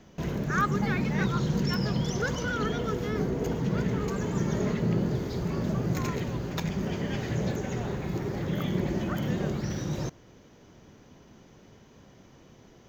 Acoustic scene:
park